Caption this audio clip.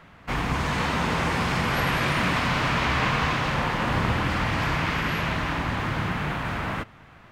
Evening recording at 'The Hub' in the suburb of Newtown, Sydney, Australia. Recorded in stereo with a Blue Microphones Mikey, using the FiRe app on an iPhone 3G.